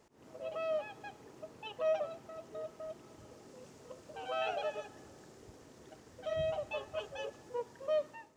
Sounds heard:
bird vocalization and bird call and bird song, bird, wild animals, animal